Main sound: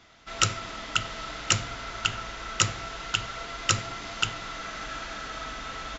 valve